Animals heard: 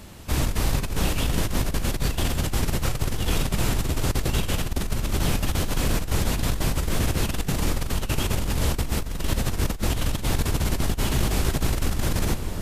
Red-eyed Vireo